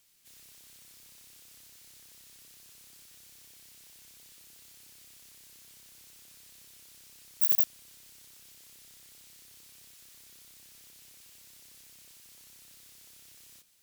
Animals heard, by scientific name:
Poecilimon chopardi